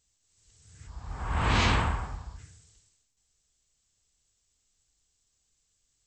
just a sweep